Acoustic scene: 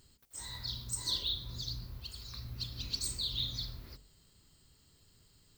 park